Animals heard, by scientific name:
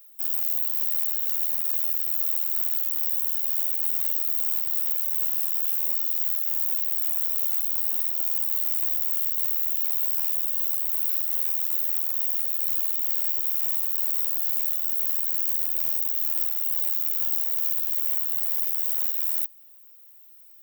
Roeseliana roeselii